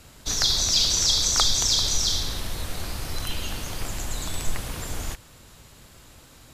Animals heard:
Black-capped Chickadee, Blackburnian Warbler, Ovenbird, Red-eyed Vireo